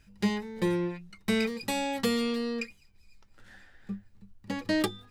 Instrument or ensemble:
acoustic guitar